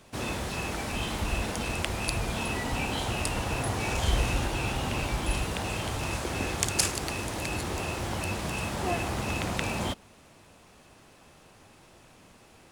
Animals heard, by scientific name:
Oecanthus fultoni